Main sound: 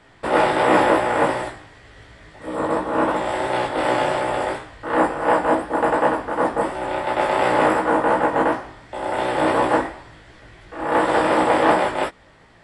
jackhammer